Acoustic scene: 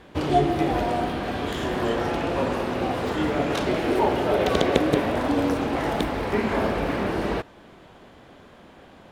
crowded indoor